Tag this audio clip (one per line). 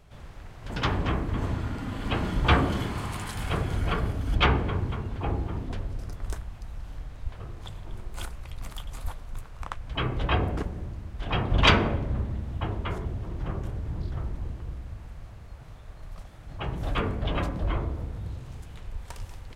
brick
fx
metal
sound
strange